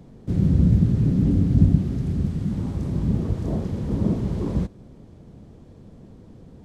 Thunder-H2-without-windstoper
Nagranie wykonane podczas burzy nad Warszawą 19 lipca 2015 roku bez użycia włochacza zasłaniającego mikrofony.
field-recording, nature, storm, weather, wind